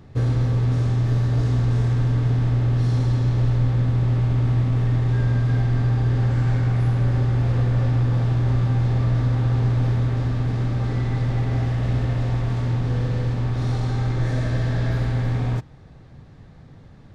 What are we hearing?
Mall Corridor, Loud Hum
Quiet area in the mall, loud hum.
tone, room, shopping, center, mall, store, echo, ambience